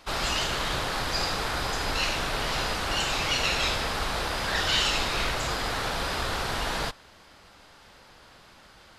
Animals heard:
Crimson-fronted Parakeet